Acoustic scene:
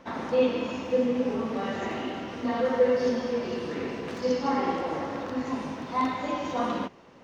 crowded indoor